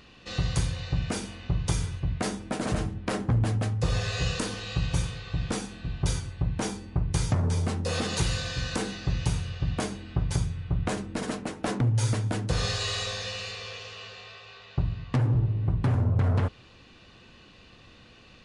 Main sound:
drums